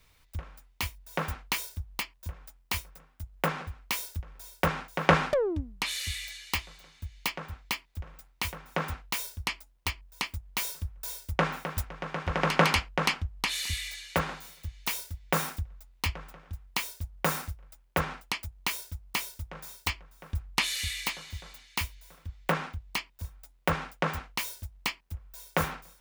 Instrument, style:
drum kit, reggae